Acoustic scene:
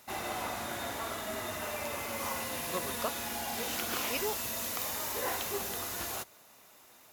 subway station